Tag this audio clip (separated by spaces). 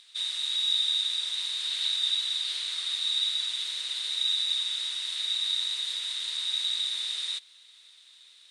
ambiance ambient atmos atmosphere background background-sound crickets field-recording film insects night soundscape